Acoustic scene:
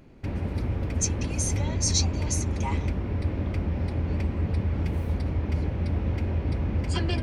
car